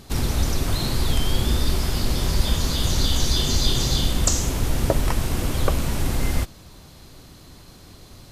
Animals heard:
Eastern Chipmunk, Eastern Wood pewee, Hermit Thrush, Ovenbird